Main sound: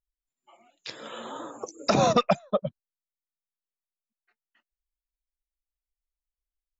cough